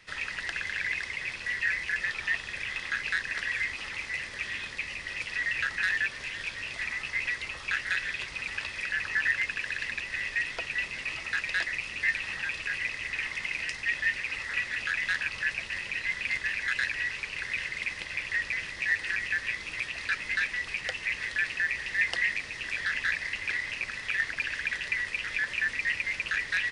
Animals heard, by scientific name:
Boana bischoffi, Sphaenorhynchus surdus